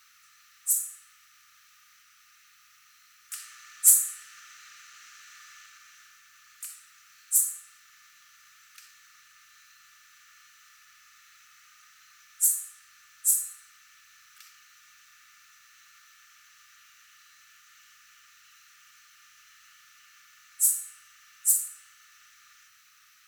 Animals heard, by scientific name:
Phyllomimus inversus